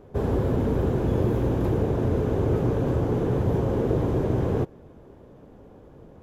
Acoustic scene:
subway